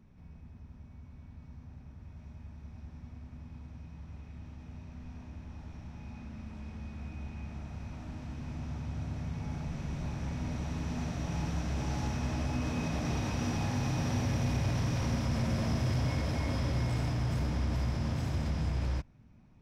Long sound of the passing train.Recorded in the vicinity of the train under the bridge. On top of the bridge, sounds of the city, cars and trams.